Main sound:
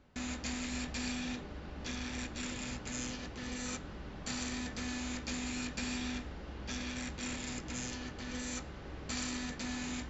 slide rail